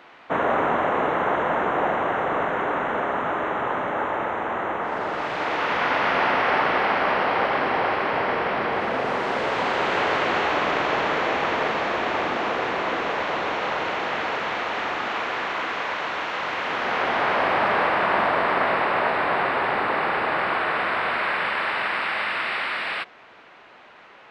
Simple recording of white noise from a synth while moving the bandpass filter values in realtime. My only sample for the contest not taken from the real world!
synth, wind